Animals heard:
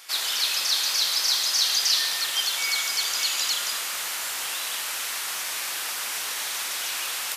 Hermit Thrush, Ovenbird